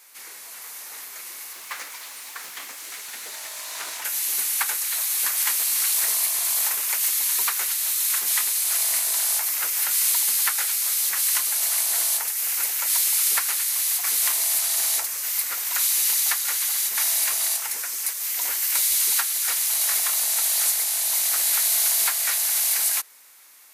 Noise recorded close to industrial assembling machines.